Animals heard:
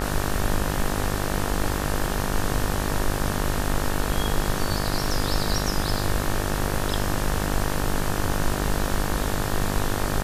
Common Yellowthroat, White-throated Sparrow